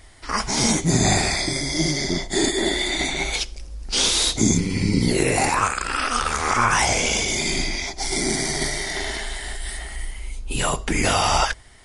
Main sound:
laughter